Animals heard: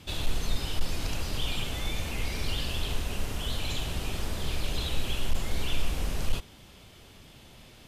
Blue-headed Vireo, Red-eyed Vireo, Tufted Titmouse